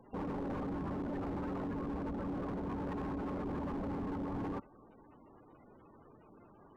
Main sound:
pump